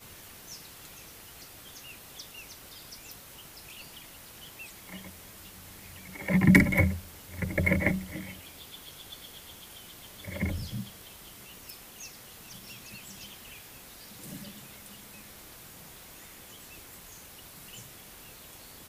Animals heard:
Northern Puffback, Speckled Mousebird